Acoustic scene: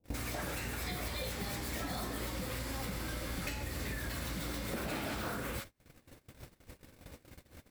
cafe